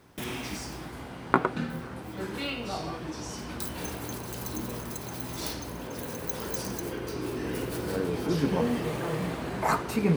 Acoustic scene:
restaurant